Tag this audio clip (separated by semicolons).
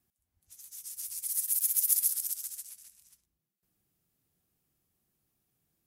romper; Restrillar; crujir